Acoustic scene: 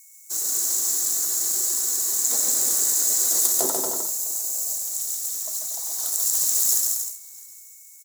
kitchen